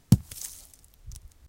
rcok falls 03
rock hits the ground
falling, hitting